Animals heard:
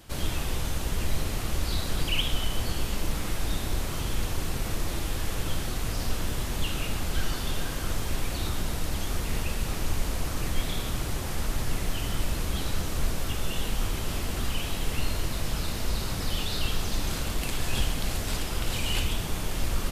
American Crow, Blue-headed Vireo, Ovenbird, Red-eyed Vireo